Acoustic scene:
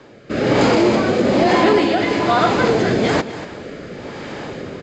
crowded indoor